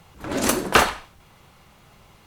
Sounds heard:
cutlery and silverware, drawer open or close, domestic sounds and home sounds